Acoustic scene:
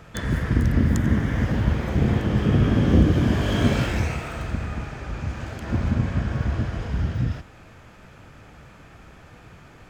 street